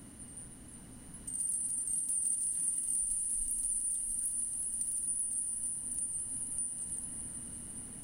My aunt has some bells that sound light, delicate, and ethereal. She said they are from India. There are two strands of brass bells about the size of an acorn each. You are hearing both strands being shaken vigorously in this recording. I believe my Blu ray drive also was briefly captured accidentally.